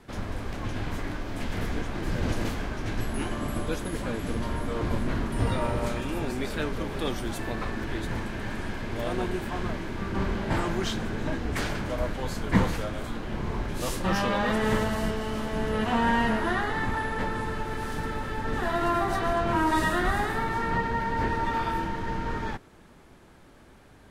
Violin player in suburban train Moscow - Petushki, XY mics
Street musician plays violin in a wagon of riding suburban train on Moscow-Petushki route.
Recorded with Roland R-26's internal mics.
Moscow, Petushki, Russia, Russian, ambience, crowd, field-recording, musician, railway, ride, street-music, street-musician, suburban-train, train, train-ride, violin, wagon